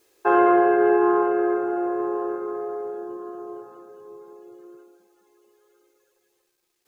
Bowed electic guitar - Fm9 chord
Electric guitar played with a violin bow playing a Fm9 chord
spacey, bowed, string, guitar, bow, electric, violin, reverb, orchestral